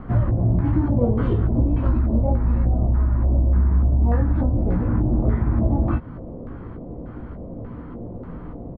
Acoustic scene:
bus